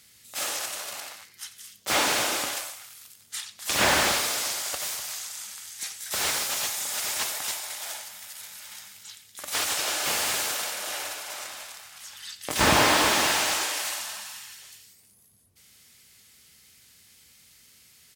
20180109 Evaporating water
onesoundperday2018, steam, water, hiss, evaporation, heat, hot, evaportaing